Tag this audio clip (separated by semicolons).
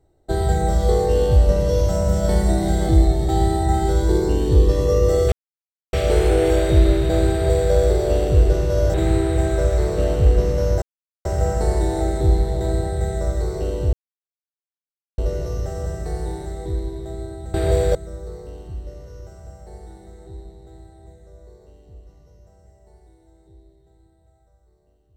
Psychedelic; teaser; Ambient; Elementary; Dreamscape